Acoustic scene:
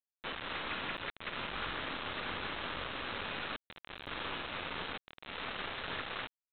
park